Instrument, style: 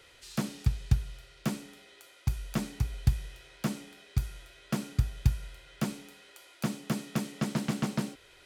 drum kit, rock